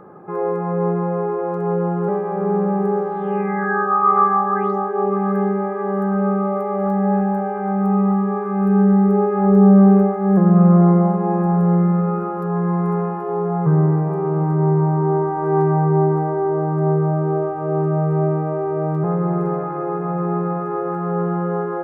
1.This sample is part of the "Padrones" sample pack. 2 minutes of pure ambient droning soundscape. This padrone is a bit more drone like than the other ones. Slow evolving melodies.